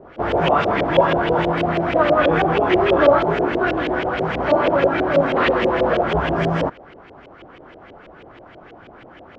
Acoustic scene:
cafe